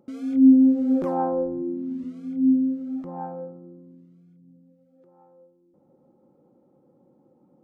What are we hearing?
Good day. This short sound make by Synth1. Hope - you enjoy/helpful
sounddesign, gamesound, gameaudio, sound-design, sfx